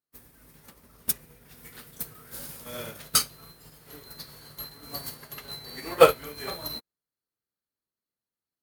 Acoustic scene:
restaurant